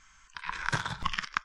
note: these samples maybe useful for horror media.
smiles to weebrian for the inspiration, the salads on me (literally)
(if this sound isn't what you're after, try another from the series)
effects, horror-effects, neck, horror, break, squelch, fx, arm, horror-fx, bones, torso, limbs, flesh, leg